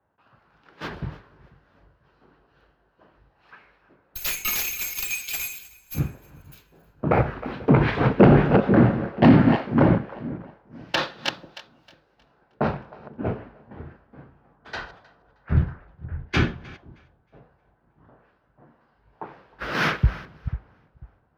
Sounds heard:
door open close, footsteps, keychain, light switch